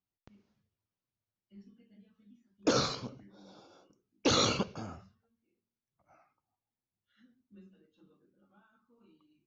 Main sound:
cough